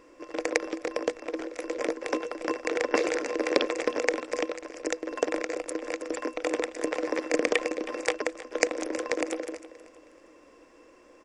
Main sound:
rain